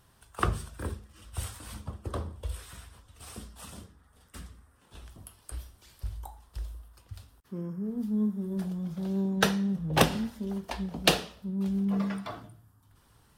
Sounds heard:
footsteps, light switch